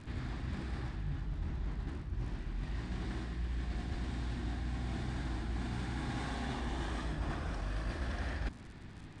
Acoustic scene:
residential area